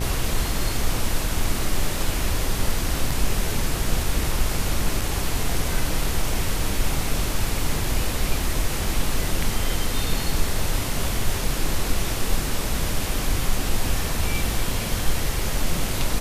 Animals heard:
Black-throated Green Warbler, Hermit Thrush